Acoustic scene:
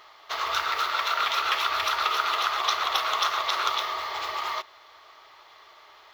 restroom